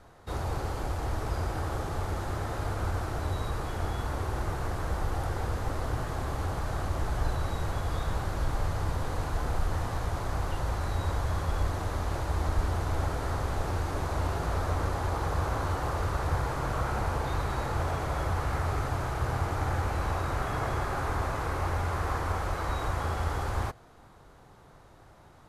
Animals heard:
Black-capped Chickadee